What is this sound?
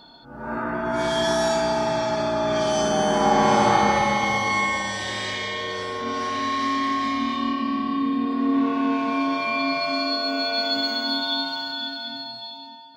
cymbal resonance 8
cymbal processed samples remix
cymbal, percussion, transformation